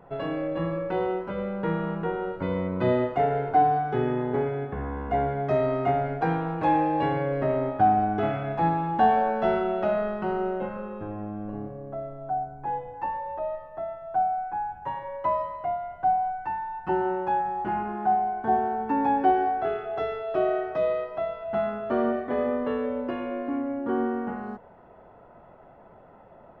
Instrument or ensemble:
solo piano